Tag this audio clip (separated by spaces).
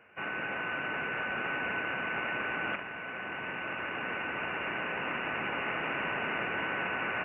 psk old static ham radio 31 amateur